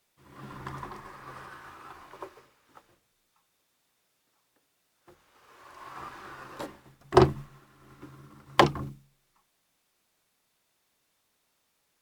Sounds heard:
sliding door, door, domestic sounds and home sounds